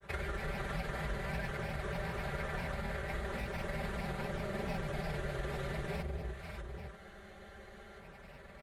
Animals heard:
American Crow